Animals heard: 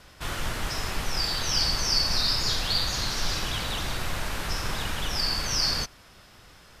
Louisiana Waterthrush, Red-eyed Vireo